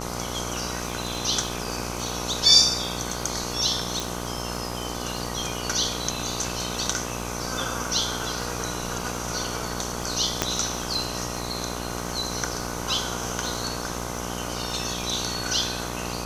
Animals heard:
Apapane, Hawaii Creeper, Iiwi